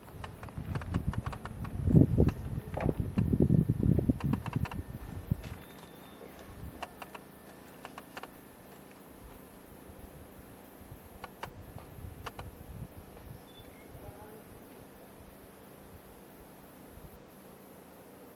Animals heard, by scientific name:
Yoyetta spectabilis